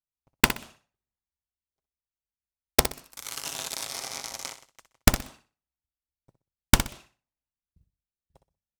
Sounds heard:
fireworks, explosion